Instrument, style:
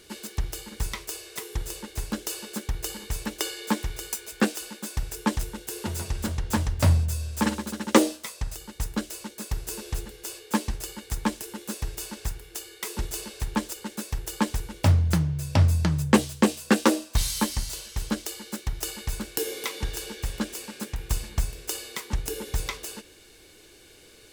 drum kit, afrocuban